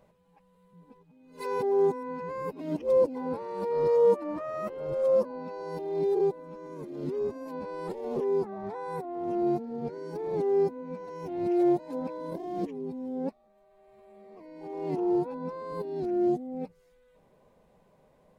Acoustic guitar horror
Freaky guitar sound fx inspired by Amon Tobin. I can't play guitar at all, so I tried to make things interesting by reversing the umpteenth failed take I shot and pitching things around with Melodyne.
acoustic, guitar, sad-clowns, pitched, amon-tobin, horror, deadly, freaky